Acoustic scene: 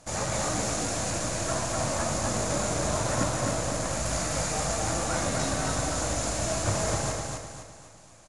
restaurant